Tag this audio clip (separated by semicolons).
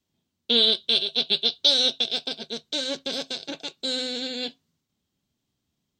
looney-tunes; funny; insect; cartoon; vocal; mel-blanc; fanfare; ant